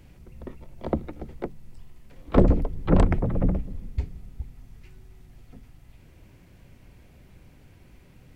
patio door01
Opening the door of a covered patio
thumping, thud, thump, thudding, banging, bang